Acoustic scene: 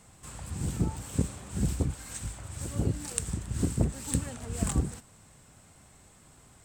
residential area